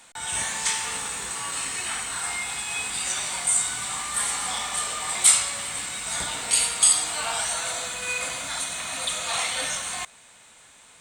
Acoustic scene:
cafe